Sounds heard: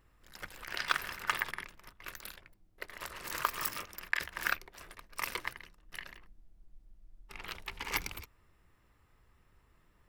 tools